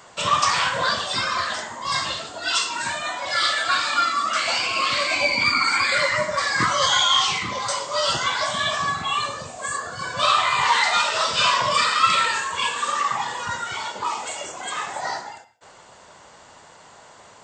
Kids at school on the playground during recess. Recorded with and Android cell phone and mixed in Garageband.